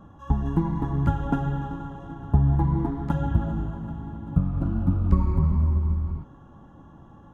Synth Loop 1
A synth loop at 118.500 BPM.